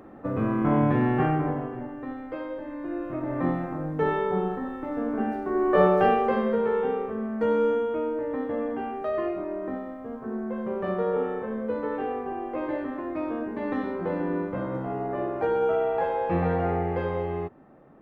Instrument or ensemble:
solo piano